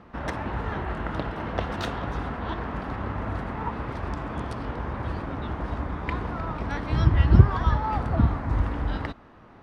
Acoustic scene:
residential area